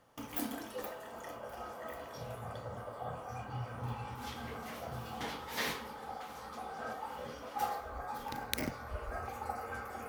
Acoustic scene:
restroom